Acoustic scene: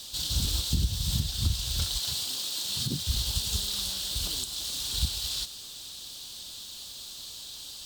park